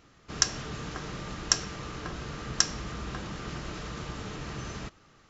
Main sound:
valve